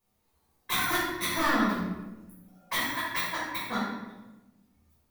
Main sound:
cough